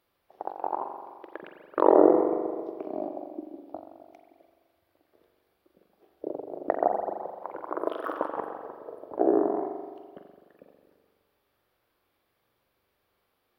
Stomach noises 1
Phone recorded stomach noises, cleaned up using audacity. Loopable & has silence between noises, so it should be pretty easy to cut.
body, vore, guts, stomach, digestion, human